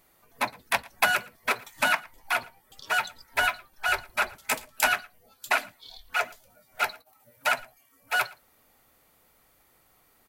CD Seeking, faint mouse clicks
cd drive in USB disc drive (repackaged "hp DVDRAM GU90N" laptop drive) seeking around music but cut to just the seek noises, some mouse clicks may be heard but most of them have no clicks
recorded on Blue Yeti in omnidirectional mode and denoised in RX 8
cd, cdr, cd-rom, computer, disc, dvd, seek, whirr